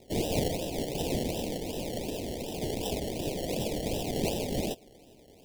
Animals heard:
Ovenbird, Red-eyed Vireo, Wood Thrush